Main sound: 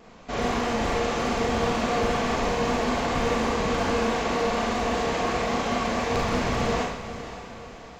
fan